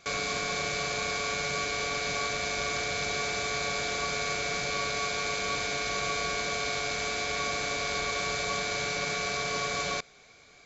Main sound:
pump